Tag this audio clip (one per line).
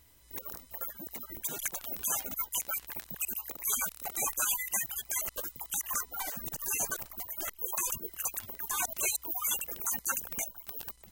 broken-toy
circuit-bending
digital
micro
music
noise
speak-and-spell